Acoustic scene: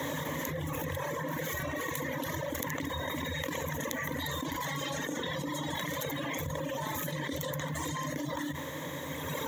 subway station